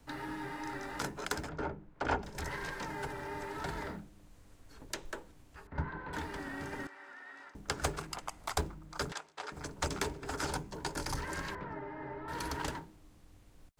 cassette being loaded into deck 1
Cassette being loaded into cassette deck.
casette-tape, noise, tape